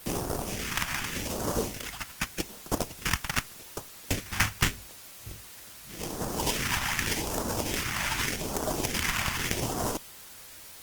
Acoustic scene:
kitchen